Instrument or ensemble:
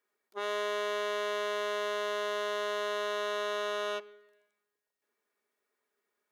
accordion